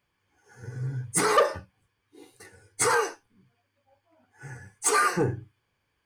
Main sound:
sneeze